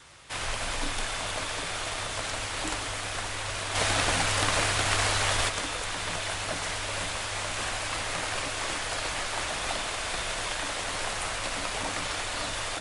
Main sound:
rain